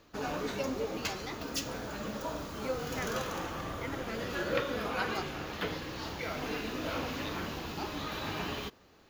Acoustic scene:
crowded indoor